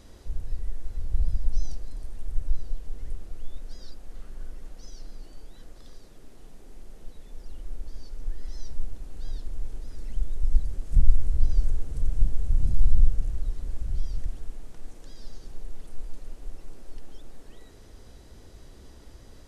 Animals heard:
Hawaii Amakihi